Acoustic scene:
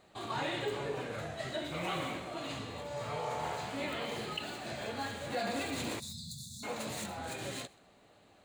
restaurant